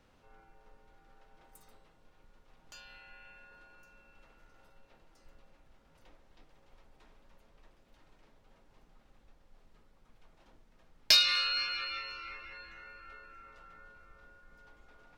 A metal bar on a string.